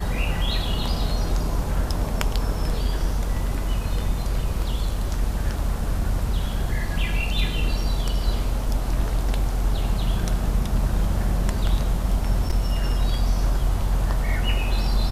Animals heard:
Black-throated Green Warbler, Blue-headed Vireo, Hermit Thrush, Swainson's Thrush